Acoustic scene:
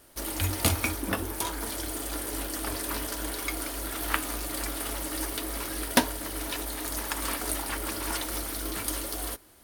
kitchen